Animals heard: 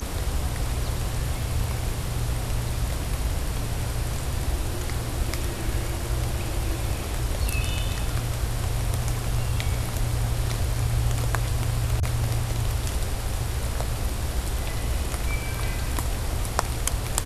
Wood Thrush